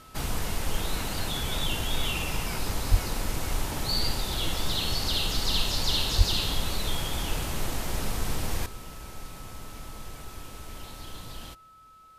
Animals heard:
Chestnut-sided Warbler, Eastern Wood pewee, Mourning Warbler, Ovenbird, Veery